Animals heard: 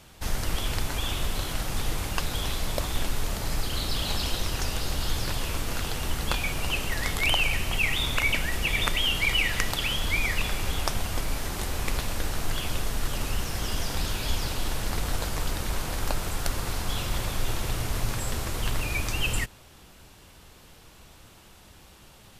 Chestnut-sided Warbler, Evening Grosbeak, Mourning Warbler, Rose-breasted Grosbeak, Scarlet Tanager